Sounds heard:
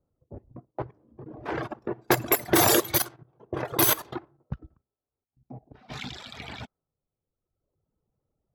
cutlery dishes, running water